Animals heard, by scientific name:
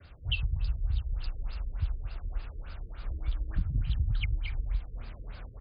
Bicolorana bicolor